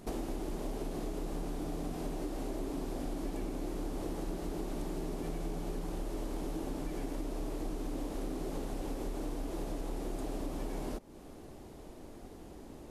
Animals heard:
White-breasted Nuthatch